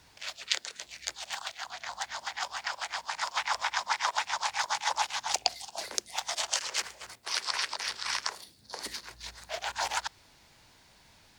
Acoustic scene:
restroom